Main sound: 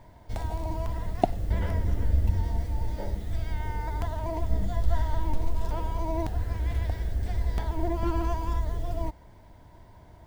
mosquito